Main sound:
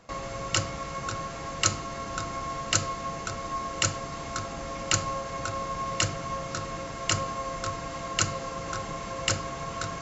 valve